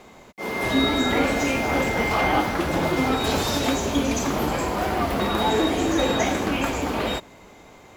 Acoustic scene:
subway station